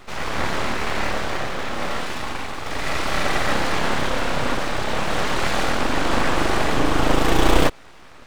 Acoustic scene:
residential area